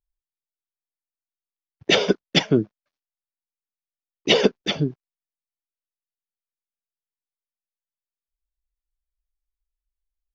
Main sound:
cough